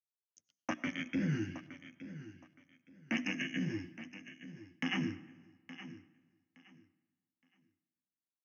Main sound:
throat clearing